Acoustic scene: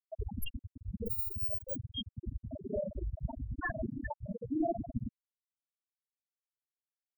cafe